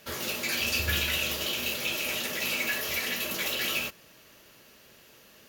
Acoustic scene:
restroom